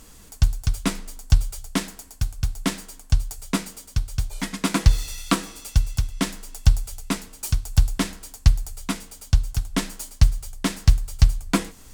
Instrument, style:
drum kit, rock